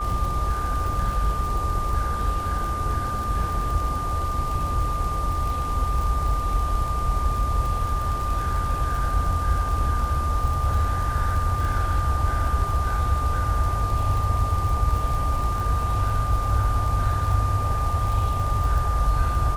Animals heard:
American Crow